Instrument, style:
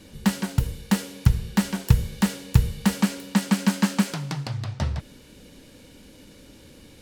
drum kit, rock